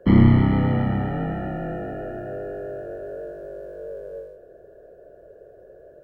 Volca FM Sound1
Volca fm ambient sound